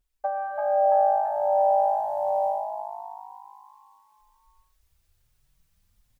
guitar tones 004 string G 19 tone D5+5
This is one note from my virtual instrument. The virtual instrument is made from a cheap Chinese stratocaster. Harmonizer effect with harmony +5 is added